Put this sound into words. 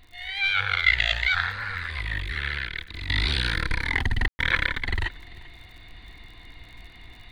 scree.flop.09
idiophone, friction, wood, instrument, daxophone